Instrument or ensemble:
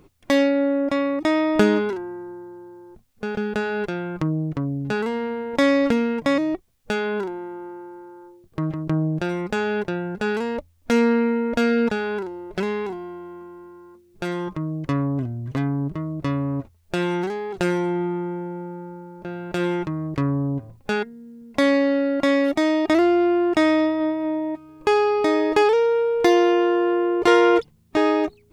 acoustic guitar